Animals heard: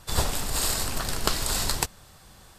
Black-capped Chickadee